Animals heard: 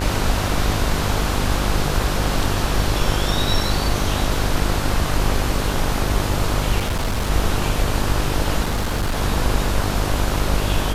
Black-throated Green Warbler, Eastern Wood pewee